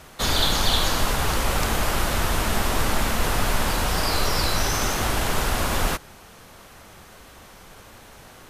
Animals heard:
Black-throated Blue Warbler, Ovenbird